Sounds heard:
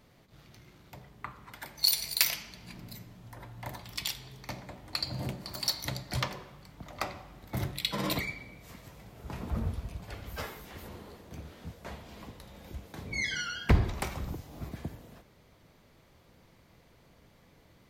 door open close, footsteps, keychain